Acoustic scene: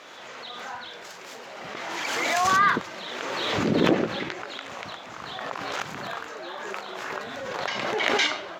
park